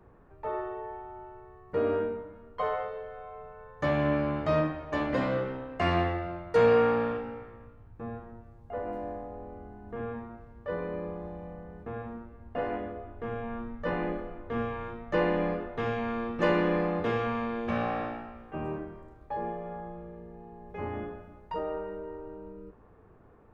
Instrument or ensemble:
solo piano